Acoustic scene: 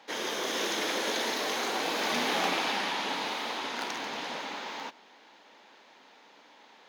residential area